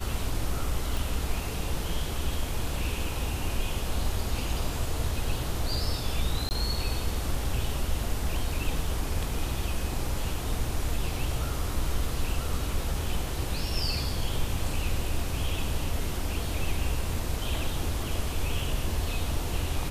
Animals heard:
Eastern Wood pewee, Red-eyed Vireo